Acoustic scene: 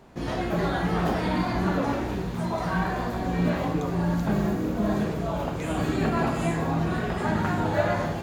restaurant